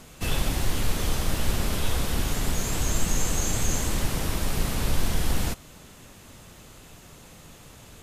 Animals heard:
Black-and-white Warbler, Scarlet Tanager